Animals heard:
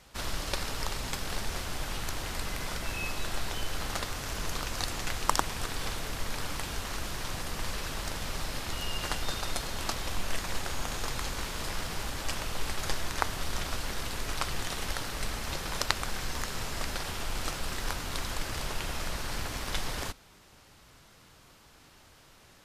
Golden-crowned Kinglet, Hermit Thrush